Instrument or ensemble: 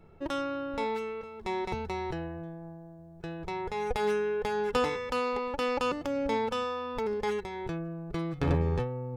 acoustic guitar